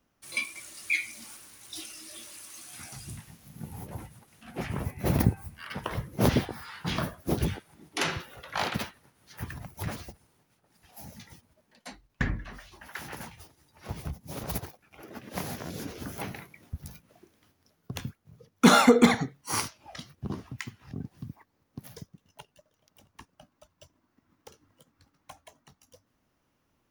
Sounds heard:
door open close, keyboard typing, running water